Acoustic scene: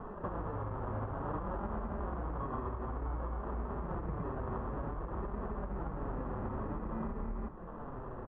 street